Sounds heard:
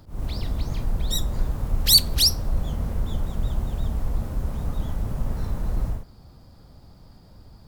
bird, wild animals, animal